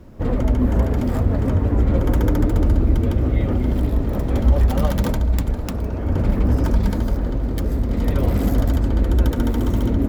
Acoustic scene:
bus